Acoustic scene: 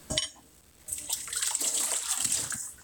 kitchen